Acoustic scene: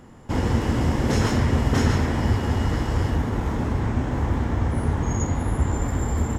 residential area